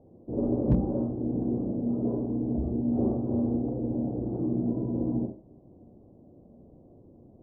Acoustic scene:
cafe